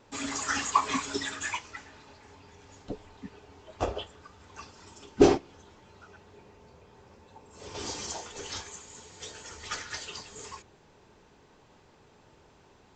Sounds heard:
footsteps, running water, toilet flushing